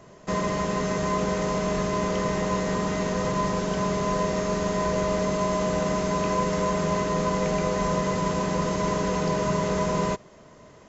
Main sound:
pump